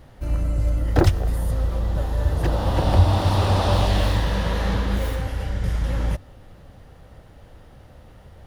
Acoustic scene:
car